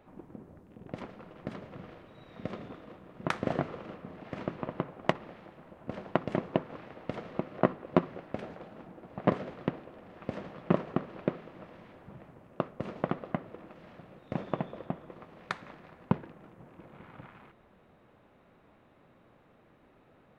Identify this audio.
New year fireworks
whistling, firework, background, year, new